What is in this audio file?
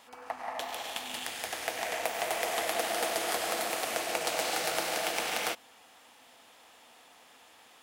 reverberacion-drum
sound,drum,dance
dance, sound-drum, percs, garbage, improvised, rubbish